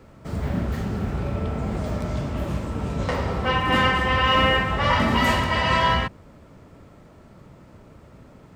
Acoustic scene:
subway station